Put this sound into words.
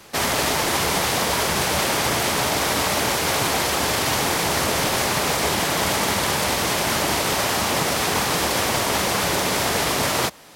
Waterfall Bahamas
Recorded with the ZOOM H2 at the Atlantis resort in the Bahamas. No EQ.